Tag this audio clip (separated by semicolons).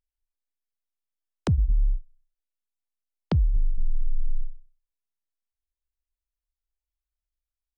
kick; C5; bass